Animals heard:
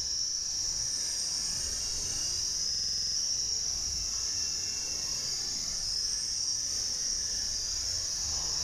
Barred Forest-Falcon, Black-faced Antthrush, Buff-throated Woodcreeper